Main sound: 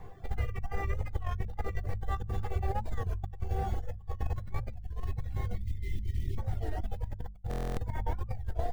mosquito